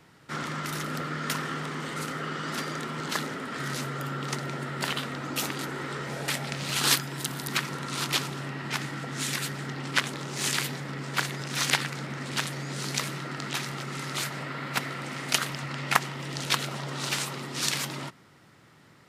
The sound of me somewhat casually walking on some gravel while wearing sandals.
Recorded in Winter Park, Colorado, United States of America, on Wednesday, July 17, 2013 by Austin Jackson on an iPod 5th generation using "Voice Memos."
An isolated sample of the bus in the background is at the beginning of the sound.